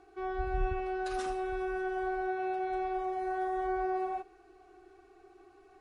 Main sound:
siren